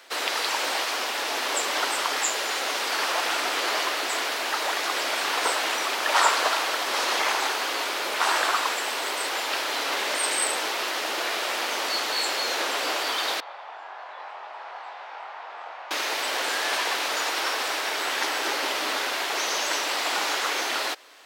10.River-Foyers-Banks
Recording of the river Foyers not far from Loch Ness. You can hear the water splashing on the banks of the river and the waves on the shore of the loch.
birds, river, water, field-recording